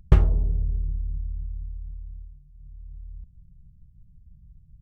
BD22x16-MLP-O~v06
A 1-shot sample taken of an unmuffled 22-inch diameter, 16-inch deep Remo Mastertouch bass drum, recorded with an internally mounted Equitek E100 close-mic and two Peavey electret condenser microphones in an XY pair. The drum was fitted with a Remo suede ambassador batter head and a Remo black logo front head with a 6-inch port. The instrument was played with a foot pedal-mounted nylon beater. The files are all 150,000 samples in length, and crossfade-looped with the loop range [100,000...149,999]. Just enable looping, set the sample player's sustain parameter to 0% and use the decay and/or release parameter to fade the cymbal out to taste.
Notes for samples in this pack:
Tuning:
LP = Low Pitch
MLP = Medium-Low Pitch
MP = Medium Pitch
MHP = Medium-High Pitch
HP = High Pitch
VHP = Very High Pitch